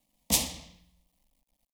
Studio B Near
Impulse response of Studio B at Middle Tennessee State University. There are 4 impulses of this room in this pack, with various microphone positions for alternate directional cues.
Ambience, Impulse, IR, Response, Reverb, Room